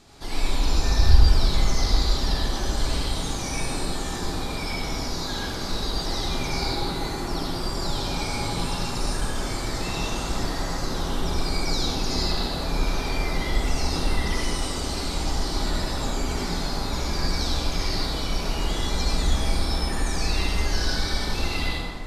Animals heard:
Rufous-collared Sparrow, Yellow-backed Oriole